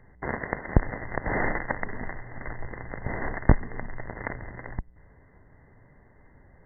Record noise recorded in cool edit with ION USB turntable.
noise, vinyl